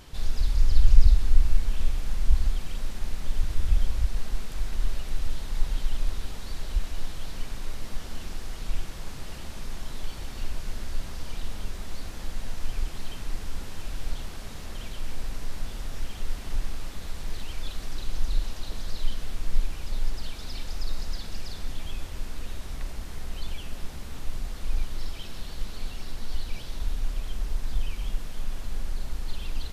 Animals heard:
Ovenbird, Red-eyed Vireo